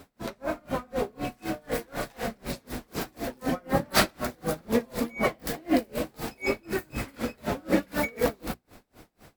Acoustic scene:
crowded indoor